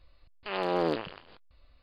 wet fart
fart, wet